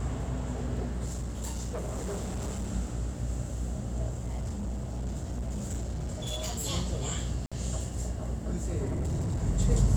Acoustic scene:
bus